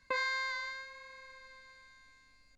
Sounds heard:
keyboard (musical), musical instrument, music